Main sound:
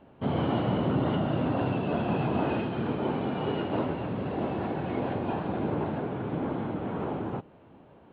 airplane